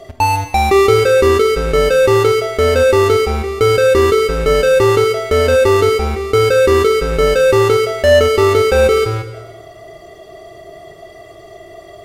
8bit Music for Game
A loopable chiptune bit I made for a game jam. I hope someone finds it useful!
8-bit, arcade, chip, chipsound, chiptune, gameboy, retro, video-game